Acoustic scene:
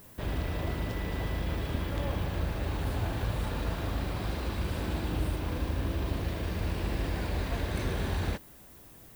street